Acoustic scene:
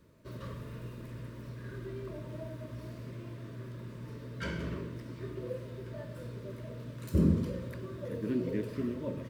restaurant